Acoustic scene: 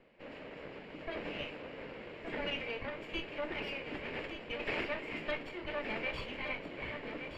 subway